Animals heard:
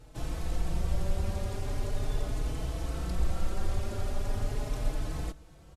American Crow